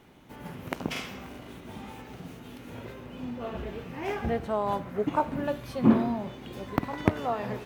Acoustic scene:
cafe